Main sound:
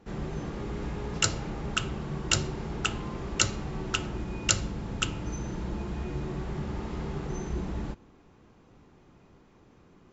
valve